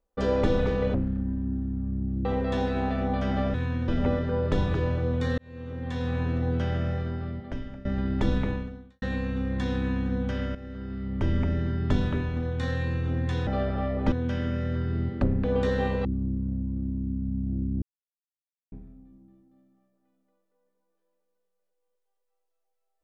Float and Fly
A slow moving, atmospheric instrumental, good for an outro
science, fly, piano, tech, atmospheric, float, synth, technology, outro, guitar, slow